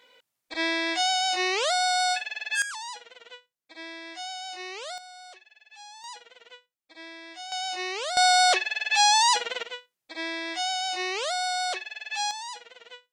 Violin MIDI passage
Small violin passage recorded from Guitar Pro
violin, Guitarpro, MIDI, pitched, high